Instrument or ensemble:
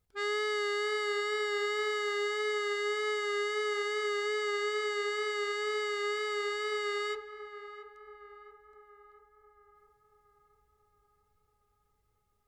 accordion